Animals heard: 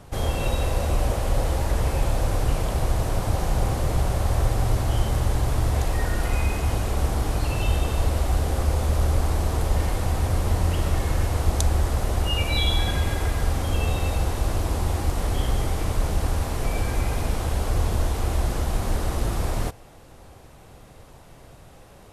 Wood Thrush